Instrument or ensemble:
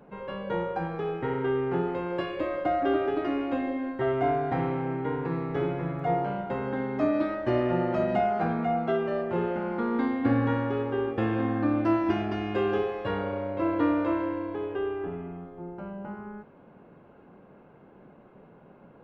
solo piano